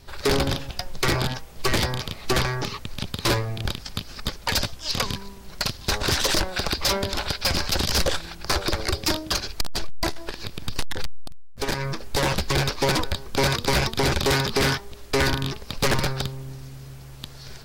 stretching a rubber band on a plastic box
I was playing with a rubber band I stretched out on a plastic box for pencils and things, stretching it back and forth seeing what happened
band, box, plastic, rubber, stretch